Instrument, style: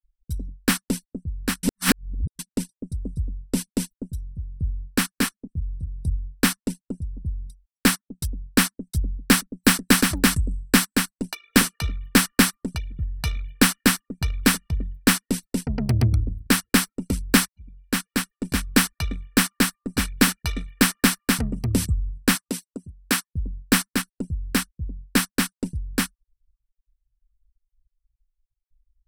drum kit, latin